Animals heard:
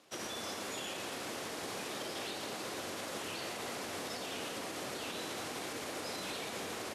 Red-eyed Vireo, Song Sparrow